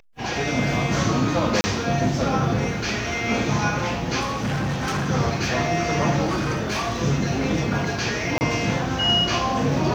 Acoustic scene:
crowded indoor